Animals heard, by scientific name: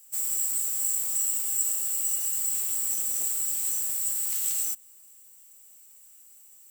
Helicocercus triguttatus